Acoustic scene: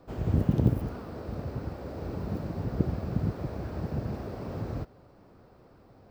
park